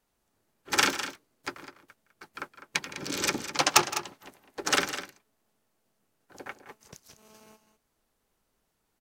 Fiddling with a door lock, with multiple attempts which some fails.